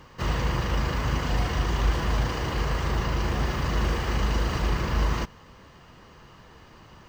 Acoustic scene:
residential area